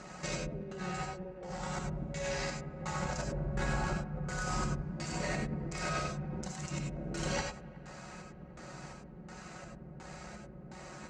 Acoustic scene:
restaurant